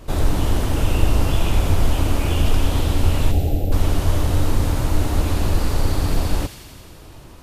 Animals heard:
Dark-eyed Junco, Scarlet Tanager